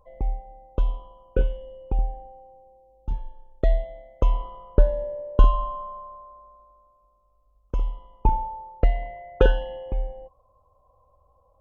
2023-01-07-childrens-toy-2x-contact-005
toy instrument recorded with contact microphones